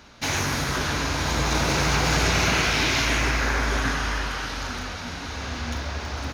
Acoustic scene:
street